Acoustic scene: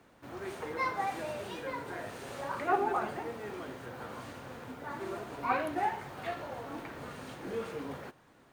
residential area